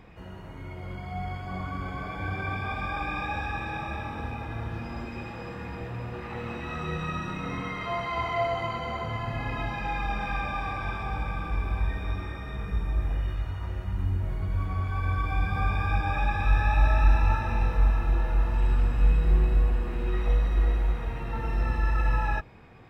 50 seconds of ghostly wails over a dark sub bass drone with wide stereo reverb. Produced by using two old school analog synths, a CS-80 and a DX7. All chorus, phaser and reverb settings were manipulated within the synths. An external hi-pass EQ plugin was added in order to cut off the subs at 30Hz.
These old analog synths produce frequencies way below the tolerance of your monitors; thus the need for a bass cutoff, not to mention to also prevent involuntary bowel leakage XD.
Drone, Ambient, Horror, Synth, Dark, Short